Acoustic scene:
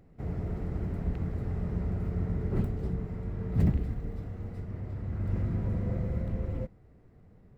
bus